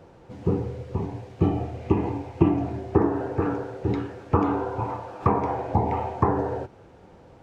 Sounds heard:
walk and footsteps